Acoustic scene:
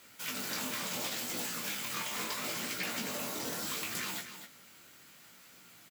kitchen